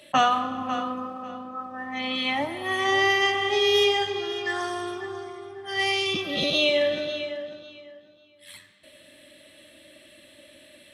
Choinky Diva 001
Vocals in an imaginary language, processed and distorted.
vocals, alien, weird, female, high, processed, world